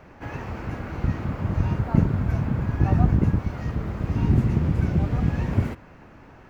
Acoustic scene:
street